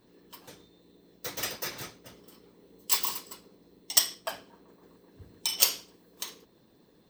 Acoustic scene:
kitchen